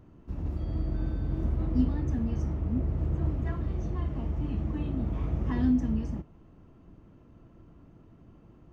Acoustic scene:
bus